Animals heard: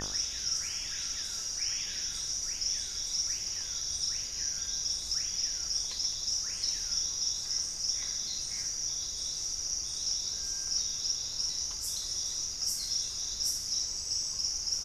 Gray Antbird, Purple-throated Fruitcrow, Screaming Piha, unidentified bird